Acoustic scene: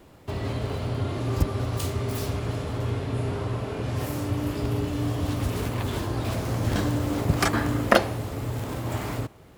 restaurant